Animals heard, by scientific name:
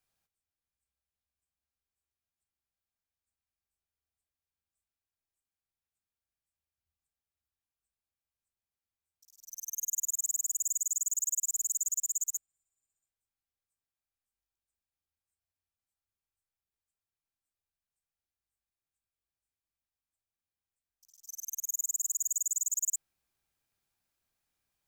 Pholidoptera littoralis